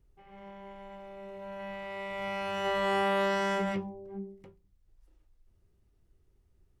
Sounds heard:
bowed string instrument, musical instrument, music